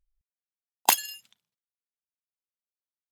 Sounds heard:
shatter, glass